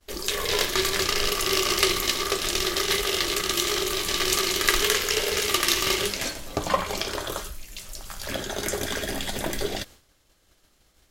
Join me in the kitchen for a few minutes as I boil up some water, run water in the sink and fry up some sausages which end up exhausting my patience. Mono.
minidisc, boiling, sausages, skillet, water, mz-r50, cooking, recording, kitchen, home